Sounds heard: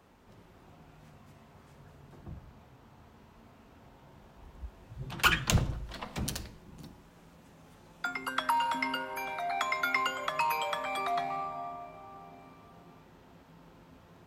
phone ringing, window open close